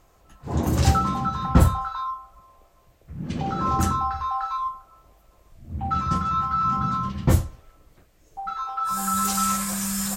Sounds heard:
phone ringing, running water, wardrobe drawer open close